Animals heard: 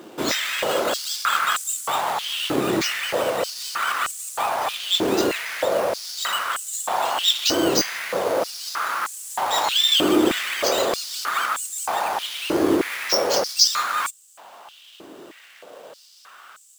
Crimson-fronted Parakeet, Great Kiskadee, Rufous-capped Warbler